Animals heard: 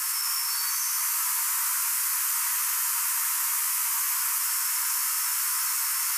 Black-throated Green Warbler